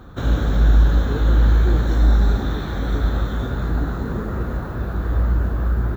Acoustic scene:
residential area